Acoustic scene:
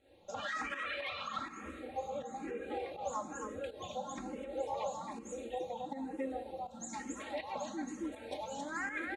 park